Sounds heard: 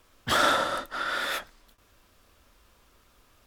breathing, respiratory sounds